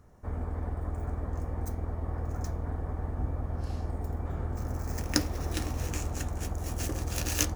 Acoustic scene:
kitchen